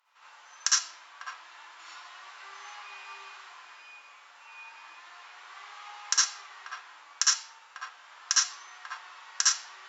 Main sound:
valve